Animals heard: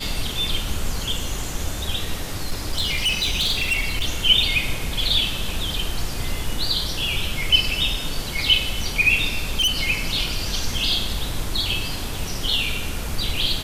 American Robin, Black-and-white Warbler, Black-throated Blue Warbler, Black-throated Green Warbler, Ovenbird, Red-eyed Vireo, Wood Thrush